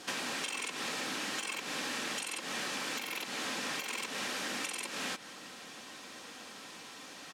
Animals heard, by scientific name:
Pachytrachis gracilis